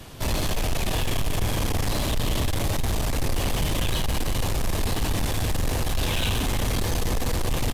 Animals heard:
Blue Jay, Red-eyed Vireo